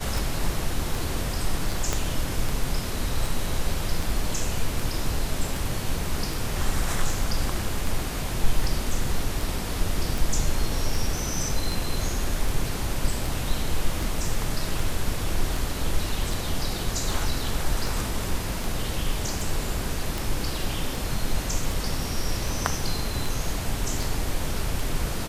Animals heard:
Black-throated Green Warbler, Ovenbird